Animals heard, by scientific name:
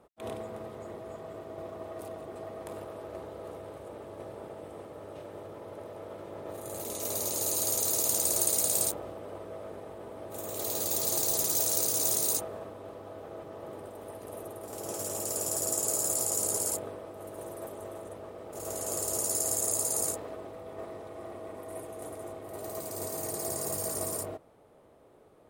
Chorthippus biguttulus